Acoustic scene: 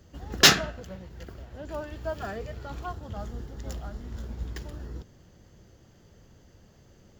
residential area